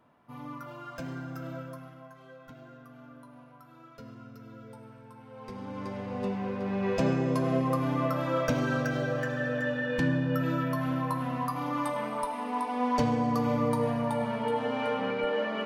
short loops 01 02 2015 1b
made in ableton live 9 lite with use of a Novation Launchkey 49 keyboard
- vst plugins : Alchemy
game loop short music tune intro techno house computer gamemusic gameloop
computer, game, gameloop, gamemusic, house, intro, loop, music, short, techno, tune